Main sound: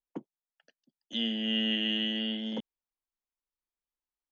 sigh